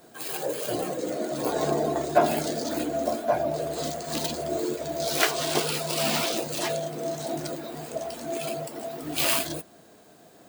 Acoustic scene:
elevator